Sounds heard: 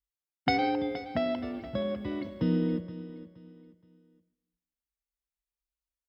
guitar, plucked string instrument, musical instrument, music